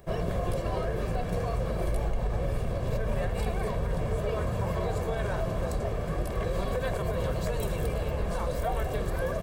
130406 london trafalgarsquare pos2
atmo of london's trafalgar square, recorded by nelson's column. it is late morning and the place is already full of tourists and traffic.
this clip was recorded on the right side of the steps going up to the national gallery. lots of tourist voices from all over the world.
recorded with a zoom h-2, mics set to 90° dispersion.
atmo, city, england, field-recording, london, monument, noisy, people, tourist, traffic